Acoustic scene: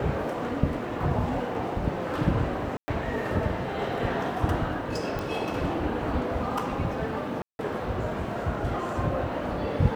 crowded indoor